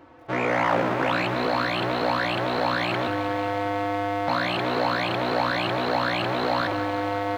Colorino light probe, LED nightlight, on, off, move around
Moving the Colorino around near an LED nightlight I borrowed from the bathroom. LED's have some seriously strange modulation. This one's brighter than the average LED that shows your electronic device is on, but not as bright as the 4-watt incandescent nightlight we used to have. It doesn't seem to have a discernable attack and fade when turned on and off, but who can really tell with that crazy woop woop modulation. How can anybody look at that!
The Colorino Talking Color Identifier and Light Probe produces a tone when you hold down the light probe button. It's a pocket sized 2-in-1 unit, which is a Color Identifier/Light Detector for the blind and colorblind. The stronger the light source, the higher the pitch. The more light it receives, the higher the pitch. So you can vary the pitch by moving and turning it.
Recorded from line-in on my desktop using Goldwave. Low-pass filter was applied to lock out the 16khz sampling frequency.
60hz-buz, accessibility, Assistive-technology, blind, buzz, buzzy, color-blind, color-detector, electronic, experimental, fm, frequency-modulation, led, led-light, light-probe, light-to-sound, modulated-light, modulation, noise, playing, scifi, tone, weep-weep, weird, woop-woop